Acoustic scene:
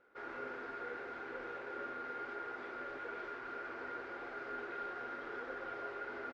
restroom